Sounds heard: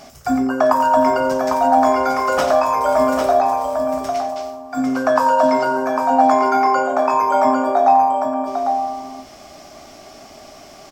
keyboard typing, phone ringing